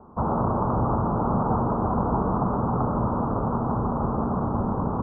Baltimore City Ambience at Dusk, ideal for a small city recording where it's urban and noisy but still needs some natural elements, like birds.